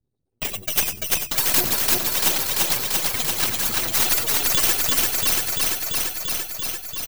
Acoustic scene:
kitchen